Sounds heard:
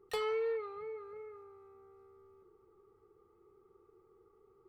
harp, musical instrument, music